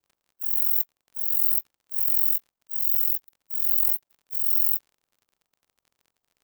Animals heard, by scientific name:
Uromenus brevicollis